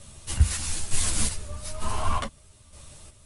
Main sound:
sheep or goat bleat